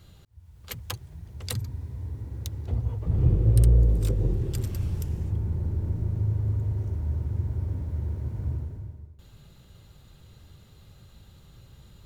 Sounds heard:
engine, car, motor vehicle (road), vehicle